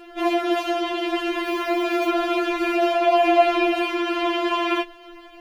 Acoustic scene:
subway station